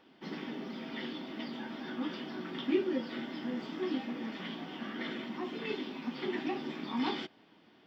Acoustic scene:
park